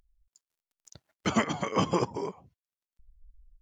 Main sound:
cough